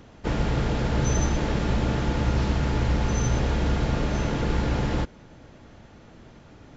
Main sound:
fan